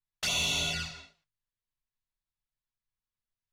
cymbal sample from Proteus FX distorted via Boss GX-700
trash, cymbal, distortion, fx, crash, distorted, drum, sample, tube, proteus, beat